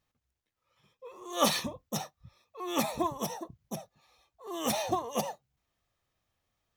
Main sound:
cough